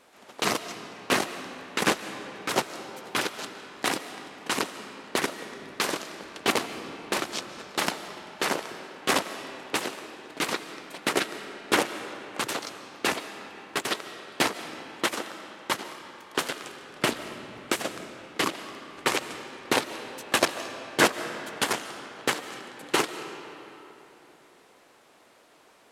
Footsteps Snow 02
Recorded footsteps in the snow using a Zoom H2N and X/Y pickup pattern.